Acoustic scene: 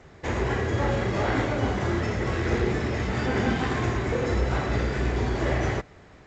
crowded indoor